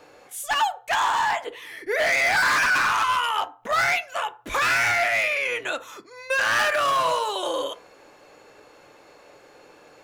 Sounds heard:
screaming, yell, human voice, shout